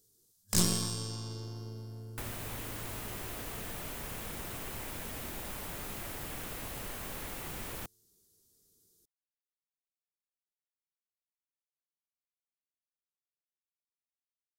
Yamaha acoustic guitar strum with medium metal pick. Barely processed in Cool Edit 96. First batch of A chords. Filename indicates chord.
augmented, a, yamaha, acoustic, guitar, chord